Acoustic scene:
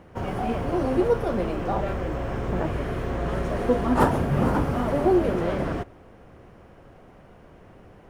subway